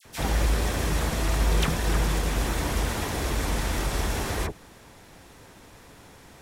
Hong Kong Chi Lin nunnery garden
nunnery, surrounding, garden